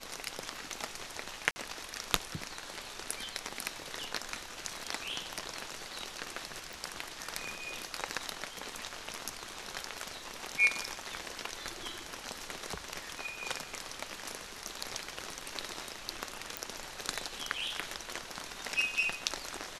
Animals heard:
Iiwi